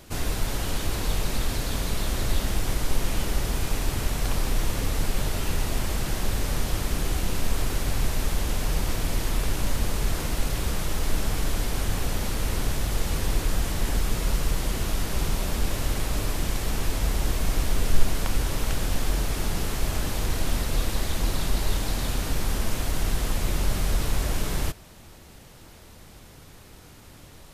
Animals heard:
Ovenbird